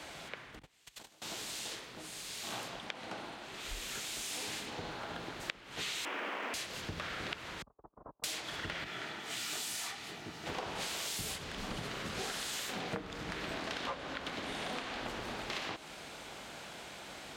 13 Blackboard cleaning
Blackboard cleaning school
school, cleaning, blackboard